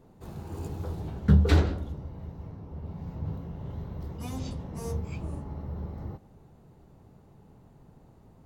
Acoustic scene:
elevator